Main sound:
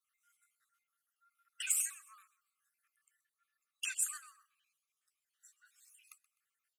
sneeze